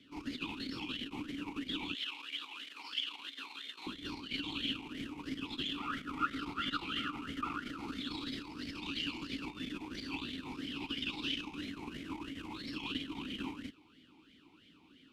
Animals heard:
American Crow, Black-throated Blue Warbler, Blue Jay, Chimney Swift, Red-eyed Vireo